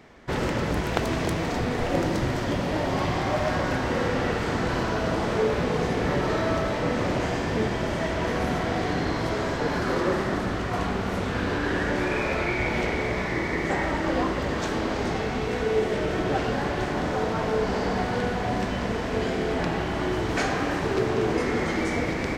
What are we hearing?
BenCarlson&MattPrince MallRecording Sat 4.2 #4
Recorded on the first floor bench in North Park Mall on Saturday, April 2, 2011 at 11:45 AM
Temporal Density: 5
Polyphony Density: 3
Business: 4
Order(0) to Chaos(10): 4